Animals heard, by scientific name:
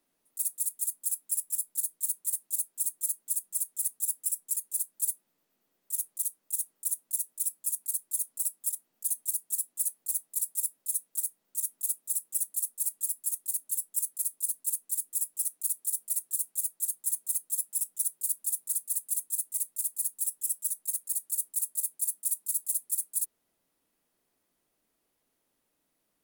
Liara magna